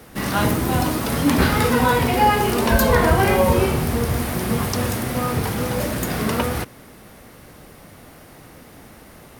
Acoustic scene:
restaurant